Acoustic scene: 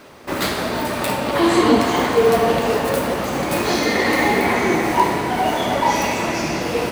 subway station